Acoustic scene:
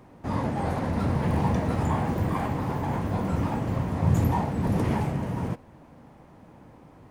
bus